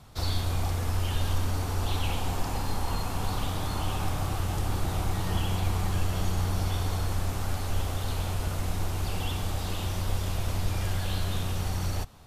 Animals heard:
Black-throated Green Warbler, Dark-eyed Junco, Ovenbird, Red-eyed Vireo